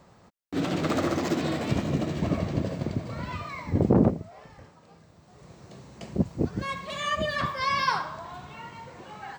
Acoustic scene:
park